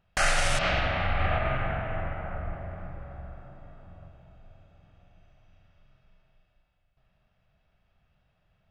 I made this sound with FL Studio by stretching a sample I had.